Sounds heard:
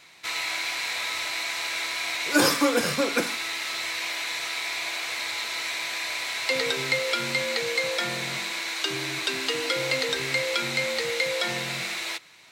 phone ringing, vacuum cleaner